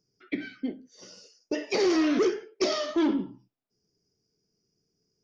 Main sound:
cough